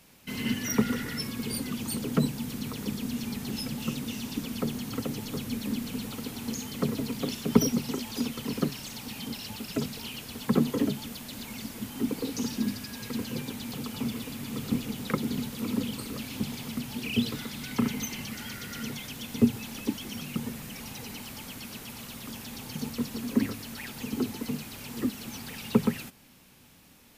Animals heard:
Rufous Chatterer, Superb Starling